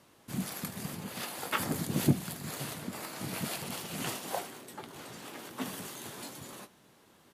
Walking through leaves
leaves, walking